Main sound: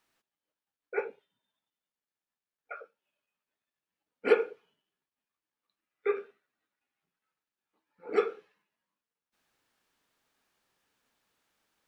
sigh